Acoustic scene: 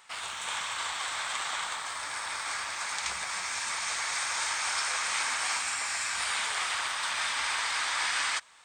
street